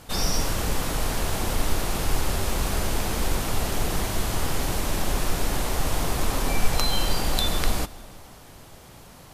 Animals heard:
Black-throated Green Warbler, Hermit Thrush